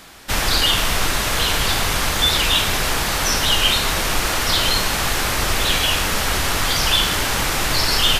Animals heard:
Red-eyed Vireo